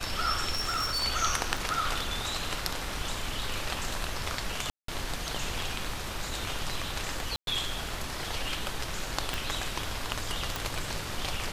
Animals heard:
American Crow, Black-throated Green Warbler, Eastern Wood pewee, Red-eyed Vireo, Red-winged Blackbird